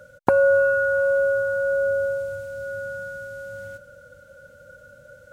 Tibetan bowl hit once, softly. EM172 Matched Stereo Pair (Clippy XLR, by FEL Communications Ltd) into Sound Devices Mixpre-3.